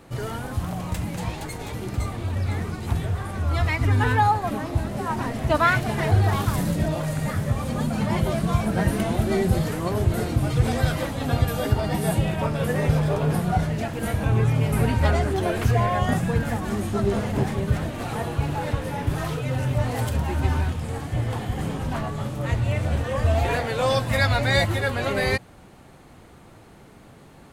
Caminando en Tianguis
Walking through the Tianguis (Market) in méxico city. Salesman.
ambient, atmosphere, general-noise, market, salesman, Walking